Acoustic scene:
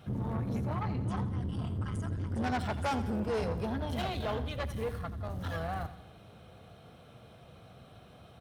car